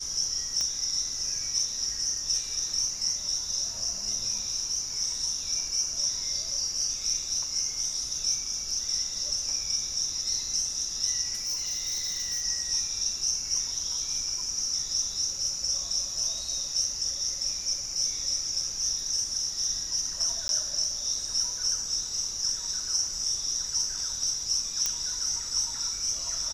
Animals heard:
Black-faced Antthrush, Fasciated Antshrike, Hauxwell's Thrush, Lemon-throated Barbet, Piratic Flycatcher, Thrush-like Wren